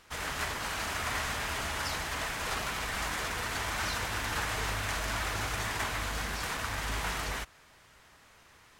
Medium heavy rain
ambiance, ambience, ambient, atmo, atmos, atmosphere, background, background-sound, field-recording, rain, soundscape, weather